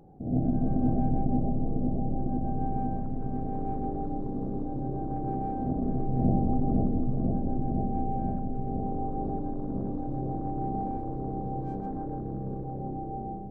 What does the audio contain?
sinusmorph1-90bpm
High an low pads and drones mixed in a nice texture.Ambient texture. 90 bpm 4/4. Duration: 5 bars.
ambient, textures, drone, pad, synth, envirement